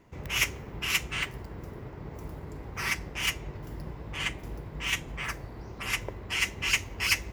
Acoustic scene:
park